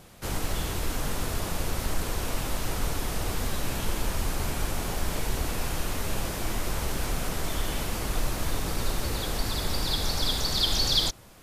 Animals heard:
Ovenbird, Red-eyed Vireo